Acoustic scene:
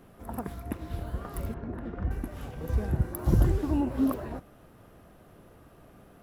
park